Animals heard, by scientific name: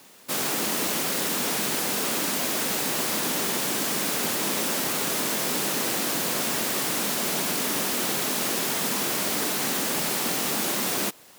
Poecilimon affinis